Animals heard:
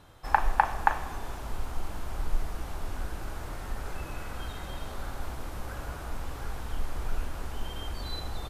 Hermit Thrush, Yellow-bellied Sapsucker